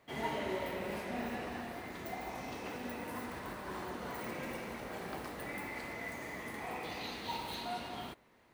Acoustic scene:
subway station